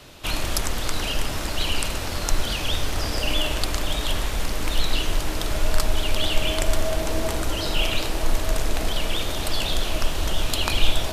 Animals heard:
Black-throated Blue Warbler, Red-eyed Vireo